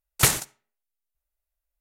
Rock Finish
Metalic sound recorded with Olympus LS-12, edited in Reason 7 using impacts of dropping stainless steel into a bin of stainless steel. Recorded in Liberty, Missouri
Impact recorded and edited in Reason 7 using impacts of stomping on the floor, recorded with Sterling Audio SP50.
rock-finish, video-game